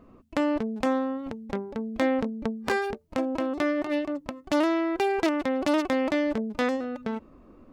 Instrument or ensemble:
acoustic guitar